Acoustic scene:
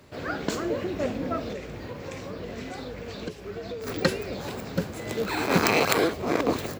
park